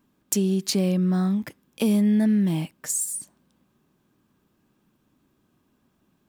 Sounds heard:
female speech and woman speaking, speech, human voice